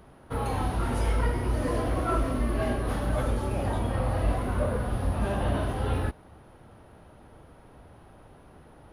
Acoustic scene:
cafe